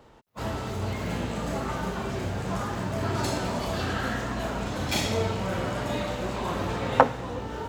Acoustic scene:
cafe